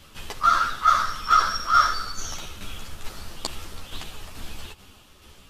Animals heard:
American Crow, Black-throated Green Warbler, Red-eyed Vireo